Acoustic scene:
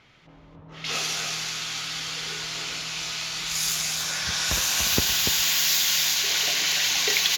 restroom